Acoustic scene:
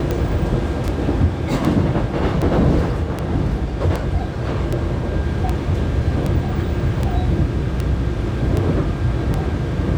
subway